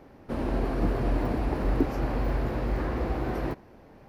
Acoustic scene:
street